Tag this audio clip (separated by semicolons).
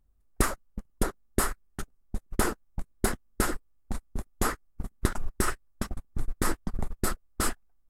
noise-gate; clap; Dare-19; crispy; 120-bpm; claps; loop; rhythm; beatbox